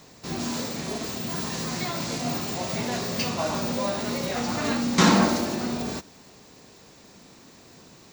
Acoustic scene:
cafe